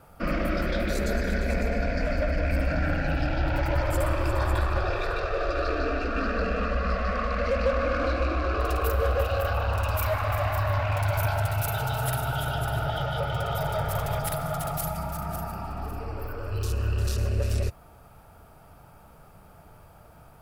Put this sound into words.
Ambience Hell 00
A dark and hellish ambience loop sound to be used in horror games. Useful for evil areas where sinister rituals and sacrifices are being made.
hell, indiegamedev, game, sfx, frightening, horror, gaming, video-game, indiedev, gamedeveloping, games, rpg, videogames, gamedev, fear, terrifying, scary, fantasy, ambience, epic, frightful